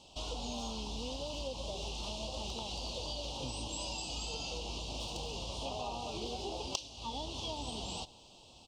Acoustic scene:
park